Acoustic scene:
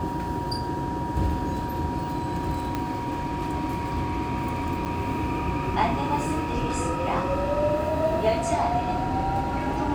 subway